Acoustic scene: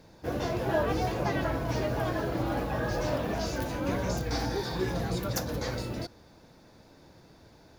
crowded indoor